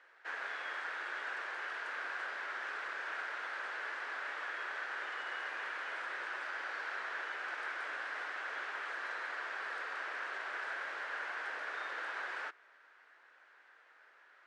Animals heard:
Hermit Thrush